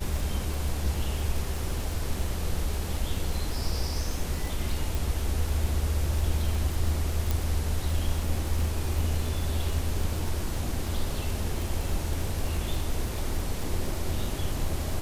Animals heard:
Black-throated Blue Warbler, Hermit Thrush, Red-eyed Vireo